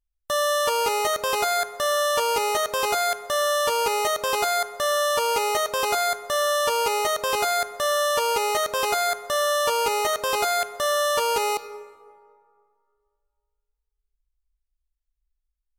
made with LMMS. plugin used: FreeBoy.